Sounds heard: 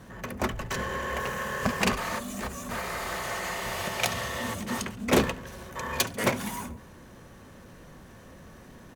printer, mechanisms